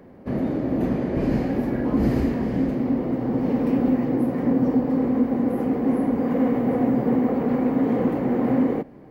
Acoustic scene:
subway